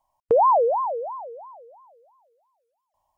Synth Drop small
Small synth digital drop. Sounding like water drop.
effect, video-game, droplet, water, interface, synth, drop